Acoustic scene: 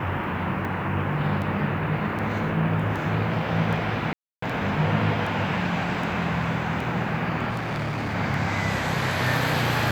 street